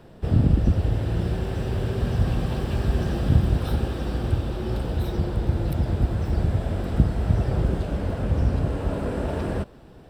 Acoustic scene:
residential area